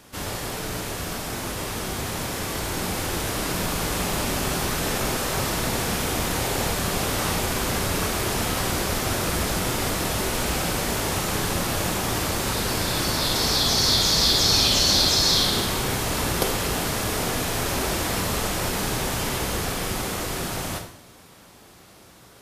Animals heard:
Ovenbird